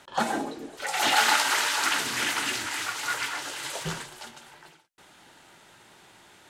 Toilet Flush
plumbing, bathroom, water, toilet, gush, flush, drip